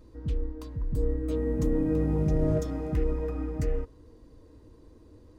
filteredpiano remix
Added some subtle groove elements and synth pads.